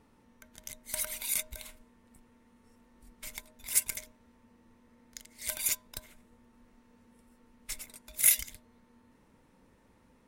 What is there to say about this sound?
Glass Jar!
Unscrewing and screwing on a lid to a mason jar. Recorded using an AKG Perception 120 in my home studio.